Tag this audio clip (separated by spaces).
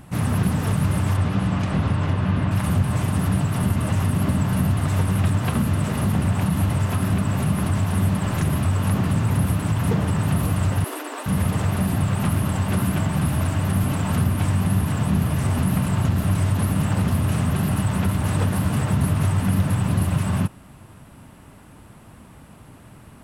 engine machinery compressor Operation pump Hum machine generator industrial water motor mechanical